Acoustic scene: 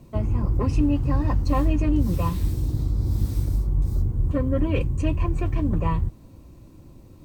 car